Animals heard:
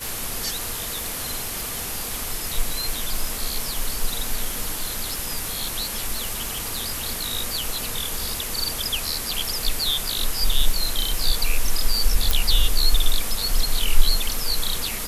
Eurasian Skylark, Hawaii Amakihi